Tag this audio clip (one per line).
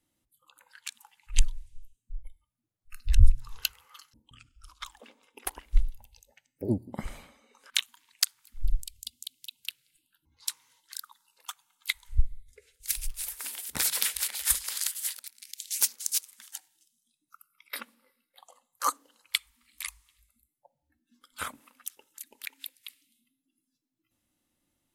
unwrap
wrapper
gum
chew
chewing